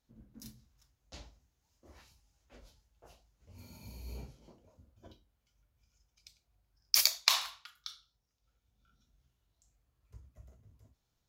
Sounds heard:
footsteps, keyboard typing, window open close